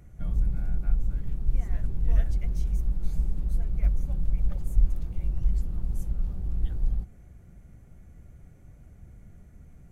plane chime, plane landing, intercom announcements, people talking